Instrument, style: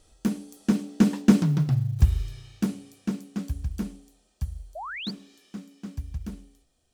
drum kit, rock